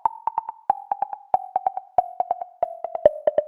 Galactic Percussive Synth
BPM, Beep, Synth, 140, Perc